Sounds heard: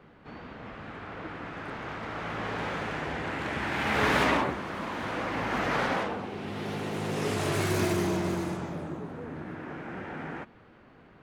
traffic noise and roadway noise, motor vehicle (road), vehicle